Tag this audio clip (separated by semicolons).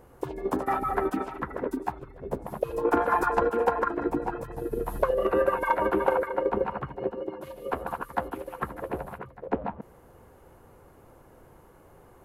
ambient; background; d; dark; dee-m; drastic; ey; glitch; harsh; idm; m; noise; pressy; processed; soundscape; virtual